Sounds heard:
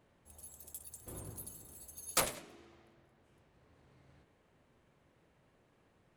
keys jangling, domestic sounds and home sounds